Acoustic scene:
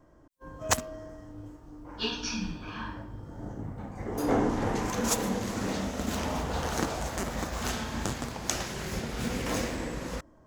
elevator